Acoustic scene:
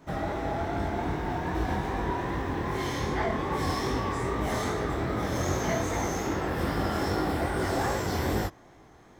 subway